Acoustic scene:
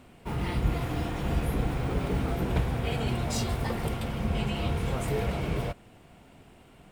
subway